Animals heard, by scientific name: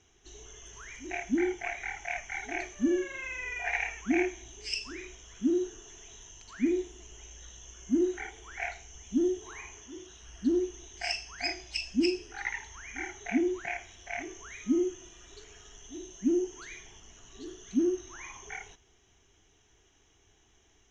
Boana raniceps, Dendropsophus minutus, Dendropsophus nanus, Leptodactylus fuscus, Leptodactylus labyrinthicus, Physalaemus albonotatus